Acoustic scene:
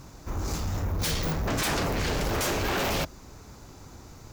elevator